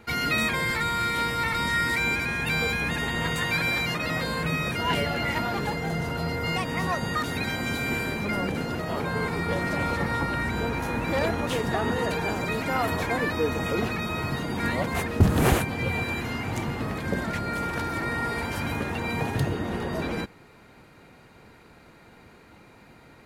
130216 - AMB EXT - piperman on westminster Bridge rd
Recording made on 16th feb 2013, with Zoom H4n X/y 120º integrated mics.
Hi-pass filtered @ 80Hz. No more processing
Piperman @ westminster bridge.
ambience, bagpipe, london, people, piper, traffic